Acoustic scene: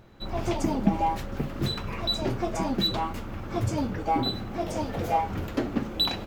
bus